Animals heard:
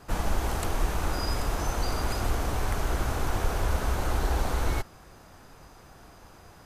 Hermit Thrush, Unknown